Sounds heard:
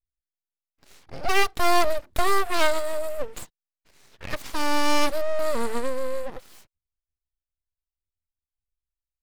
female singing, singing, human voice